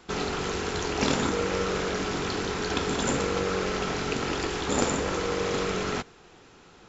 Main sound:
pump